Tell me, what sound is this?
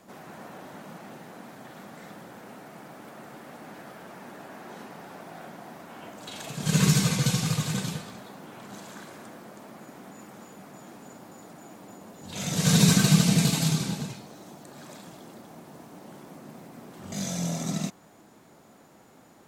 This is a female and male alligator mating pair. The "snoring" bellow that is quieter and comes first is the female. The "loud belching" bellow that is accompanied by water-shaking upward from the alligator's slightly-submerged back is the male. There are several of each, they take turns, although the male gets in the last "word." This pair lives in SW Florida at the Calusa Nature Center. Credit: Calusa Nature Center Planetarium
bellowing-alligators, ambient